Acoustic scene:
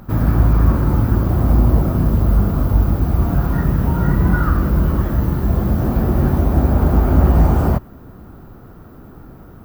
residential area